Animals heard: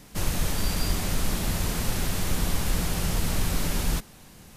Black-throated Green Warbler